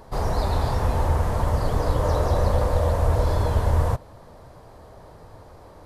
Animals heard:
Common Yellowthroat, unidentified bird